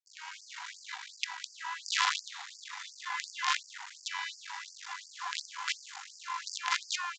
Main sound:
mosquito